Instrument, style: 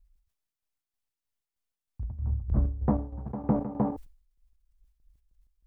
drum kit, funk